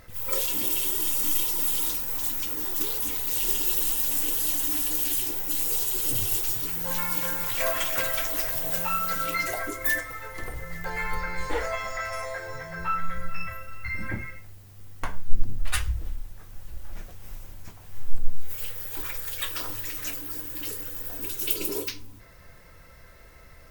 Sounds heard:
phone ringing, running water